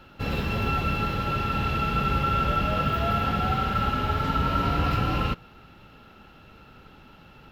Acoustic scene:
subway